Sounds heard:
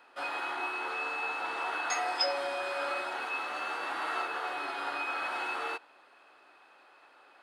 bell ringing, vacuum cleaner